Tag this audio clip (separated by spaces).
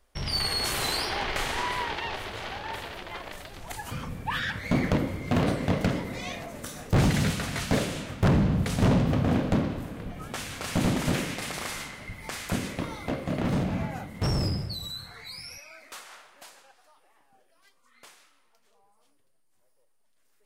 audiovisual leticia trilha haikai paisagem sonora